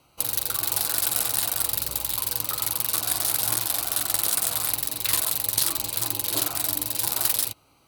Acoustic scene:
restroom